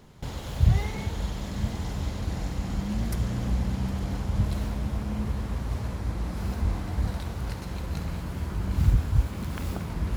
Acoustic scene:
residential area